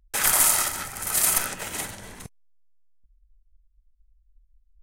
'Listen for the smallest differences possible to perceive.' Pauline Oliveros' dictum is a process of undisciplining the ear. To decolonize the ear, as it were. expand the category of what constitutes 'music' beyond the sphere of the nominally 'musical.' politicize the ear and the field the ear resides in, situate listening as an historical achievement, think the 'field' of 'field recording' as a hierarchically structured space of domination and exploitation. and yet. and yet, here, we can here the openings to other possible worlds. electronic music is speculative acoustics: re-route narratives that bind music to one particular harmonic and melodic order outside and beyond itself.
Tiny Ass Pebbles. There is a small field of extremely small pebbles behind the stage in the Porter Quad at UCSC. This recording was made by playing with this field. It almost sounds granular. Tascam dr100, omnidirectional mode.
sampling, ambience